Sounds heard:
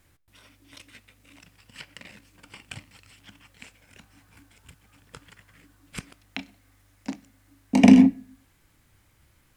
scissors, domestic sounds and home sounds